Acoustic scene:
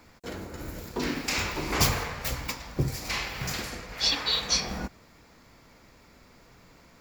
elevator